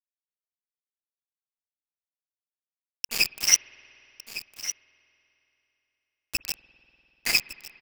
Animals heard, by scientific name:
Dendropsophus minutus, Dendropsophus nanus, Physalaemus albonotatus, Pithecopus azureus